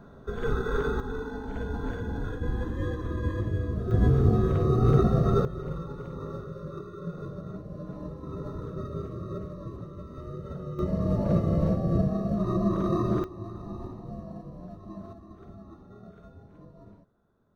Deep space wave
noise, sound, space, transformed, wave, weird